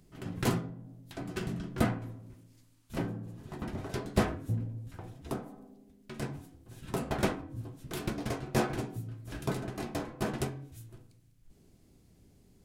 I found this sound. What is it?
Tapping shaking and gently slamming a metal jar.
hit, shake, tapping